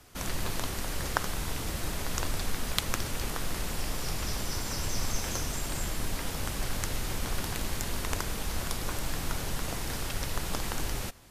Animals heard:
Blackburnian Warbler